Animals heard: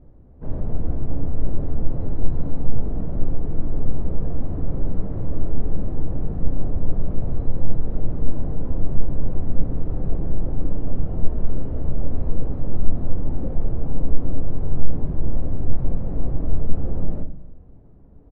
Black-throated Green Warbler, Cedar Waxwing